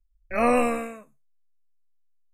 argg-pitfall
arg, death, falling, grunt, hurt, painfull, pit, pitfall, screaming, yell